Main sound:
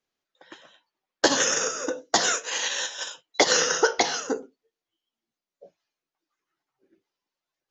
cough